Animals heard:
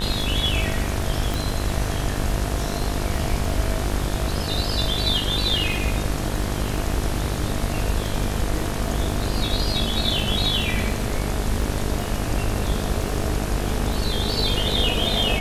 Veery